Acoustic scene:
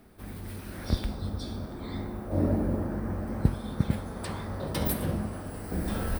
elevator